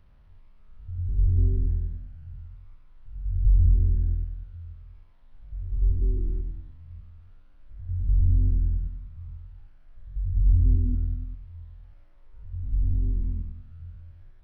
Dark industry FX
A dark droning sound, good for creating a scary ambience. Created by isolating the lower frequencies of a field recording artefact and processing with a phaser and doubling.
Original recording recorded with a Zoom H1, then processed in Edison (FL Studio's sound editing tool).